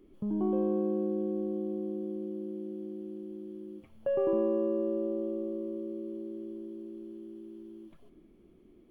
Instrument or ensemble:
electric guitar